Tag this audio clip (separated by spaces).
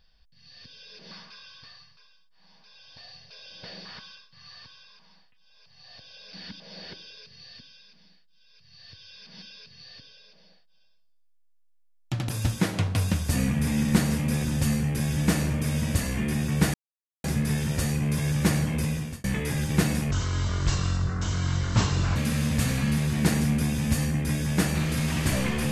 alternative heavy-metal industrial